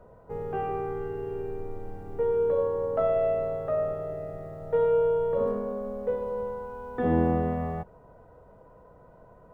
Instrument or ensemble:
solo piano